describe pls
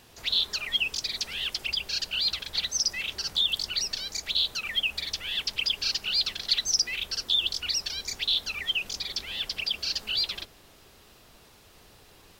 high-pitched, very varied call of a bird. It was perched and very visible, sorry I can't say his name. Recorded in the scrub that surrounds a shallow pond in Doñana Natl Park, south Spain. Sennheiser ME62(K6)>iRiver H120 /canto de un pajaro del que no se el nombre. Matorrales alrededores de una laguna, Doñana
birds, donana, field-recording, nature, spring, tweet